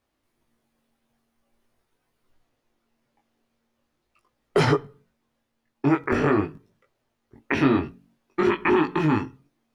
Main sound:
throat clearing